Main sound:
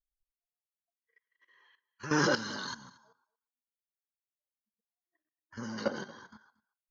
sigh